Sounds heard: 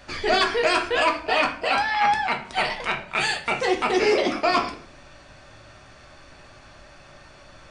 laughter, human voice